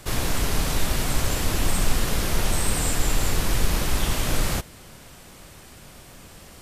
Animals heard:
Golden-crowned Kinglet